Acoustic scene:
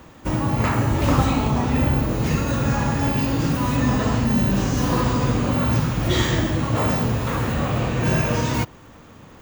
cafe